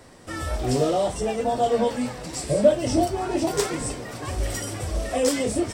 funfair France ambiance and barker
A large fun fair in Lyon France. Two barkers talking, people passing by electronic noises and music in the background. Stereo. Recorded with a Marantz PMD 660, internal mic.
Funfair, crowd, ambiance, France, barker